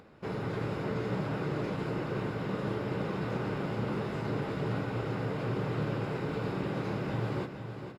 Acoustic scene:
elevator